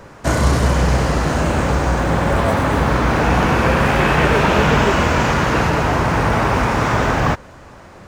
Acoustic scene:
street